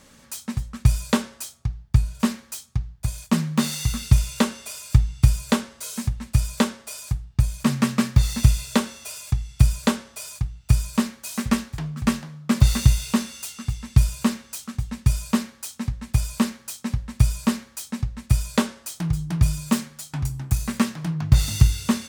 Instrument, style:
drum kit, jazz